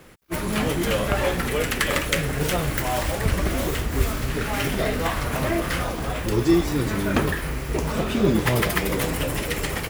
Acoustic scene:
crowded indoor